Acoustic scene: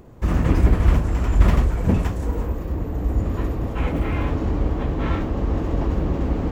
bus